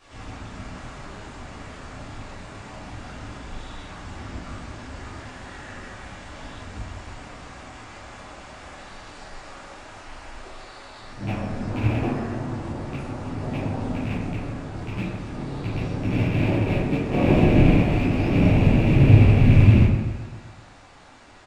Rain Sound and Rainforest
the sound of a forest after rain / drops falling on ferns rear
a, after, ambience, ambient, AudioShare, dripping, drops, falling, ferns, field-recording, forest, nature, rain, raindrops, Rainforest, rear, sound, thunder, water